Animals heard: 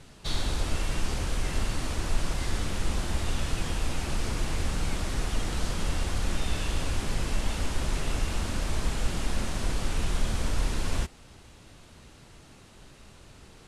Blue Jay, Ovenbird